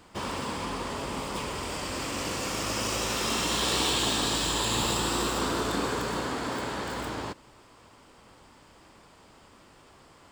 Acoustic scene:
street